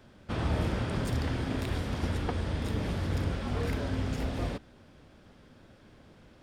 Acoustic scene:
street